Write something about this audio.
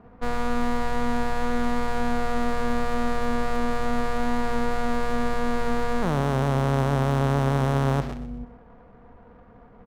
Tascam 246 (FF - STOP)
Induction coil pickup recording of a Tascam 246 four track cassette recorder. Recorded with a Zoom H5 portable recorder and a JrF Induction Coil Pick-up
fx, experimental, electronic, cassette